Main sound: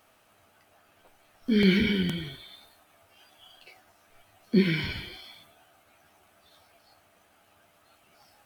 sigh